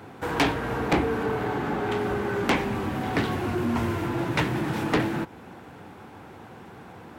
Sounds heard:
footsteps